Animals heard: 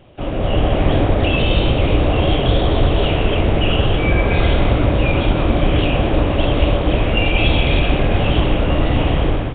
American Robin, Wood Thrush